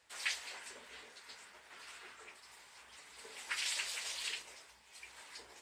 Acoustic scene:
restroom